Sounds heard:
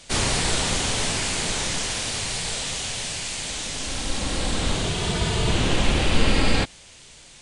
ocean, water